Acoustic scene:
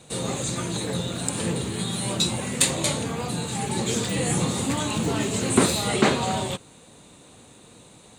crowded indoor